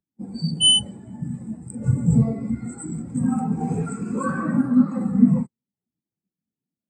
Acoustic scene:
subway station